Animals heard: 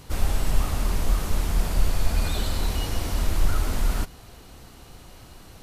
American Crow, Blue-headed Vireo, Hermit Thrush